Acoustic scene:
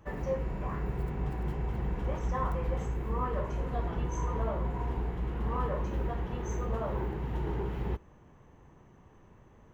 subway